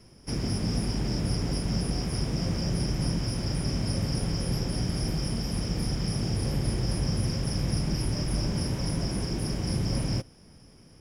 Thailand Kata small beach town skyline traffic haze from hilltop and children, with close heavy crickets
hilltop, small, Thailand, traffic